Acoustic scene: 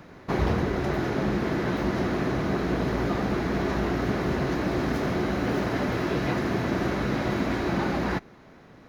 subway